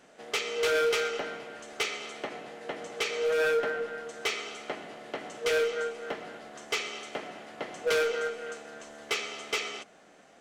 3darkboys bsides
recorded this at friends haunted house. paranormal activity is present on tape. use with caution.
ambient, distortion, talking, guitar, electronic, ms20, downtempo, ghost, creepy, garbage, steve, sad, beat, paranormal, rubbish, recorder, funny, electro, brule, birthday